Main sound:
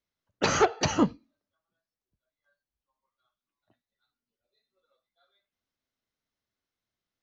cough